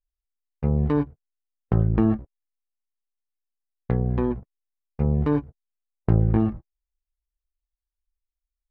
and create your own disco bass loop
Cut and glue :-)
Tones : B , D , A